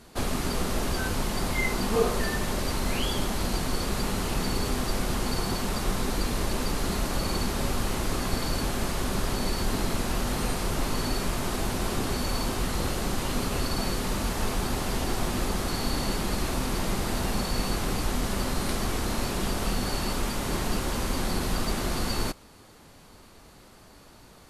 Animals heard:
Yellow-backed Oriole